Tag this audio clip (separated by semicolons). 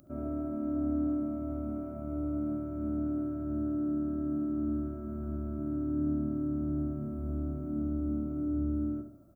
overtones; ambient